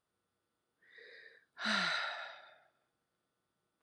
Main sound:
sigh